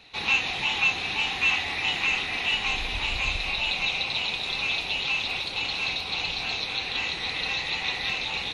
frogs croaking in my pond in Arkansas.
frog, frogs